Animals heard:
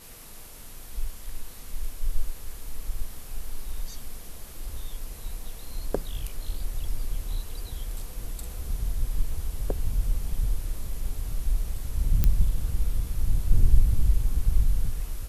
Eurasian Skylark, Hawaii Amakihi